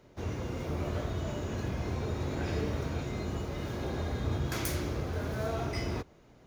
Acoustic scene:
restaurant